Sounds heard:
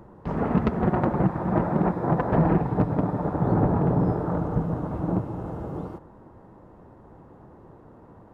thunder, thunderstorm